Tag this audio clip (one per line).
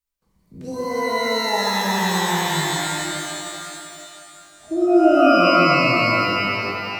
amazement
astonishment
awe
human
male
man
vocal
voice
wonder
wonderment
wordless